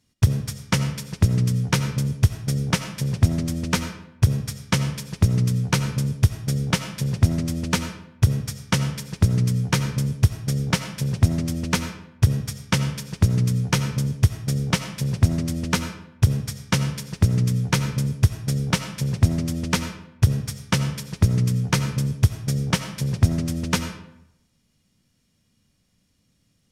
Bass loops 050 with drums long loop 120 bpm
120, 120bpm, bass, beat, bpm, dance, drum, drum-loop, drums, funky, groove, groovy, hip, hop, loop, loops, onlybass, percs, rhythm